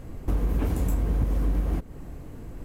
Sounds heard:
footsteps